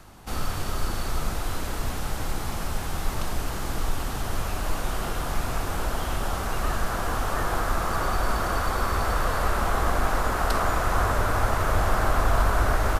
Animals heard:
Blackburnian Warbler, Dark-eyed Junco